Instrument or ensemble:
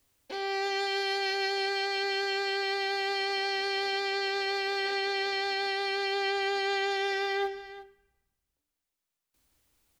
violin